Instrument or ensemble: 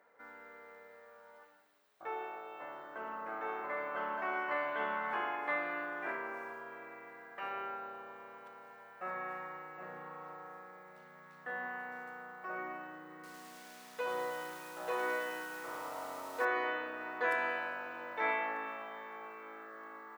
solo piano